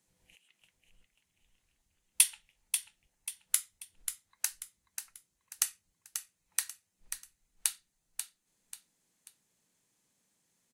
revolver clicks 02
Random clicks from a Colt Navy replica.
revolver, cock, colt, gun